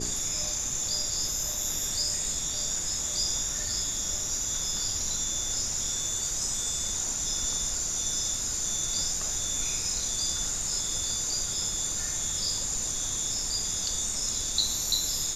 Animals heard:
Ferruginous Pygmy-Owl, Tawny-bellied Screech-Owl